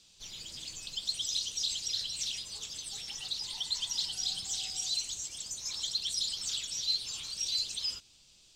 morning birds
Birds singing at sunrise on a hill near Forlì in Italy recorded by Massimo Portolani
birds, singing